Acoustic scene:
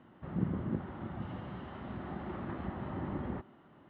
street